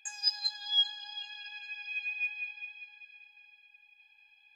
THE REAL VIRUS 10 - RESONANCE - G#5
High resonances with some nice extra frequencies appearing in the higher registers. All done on my Virus TI. Sequencing done within Cubase 5, audio editing within Wavelab 6.
lead, resonance, multisample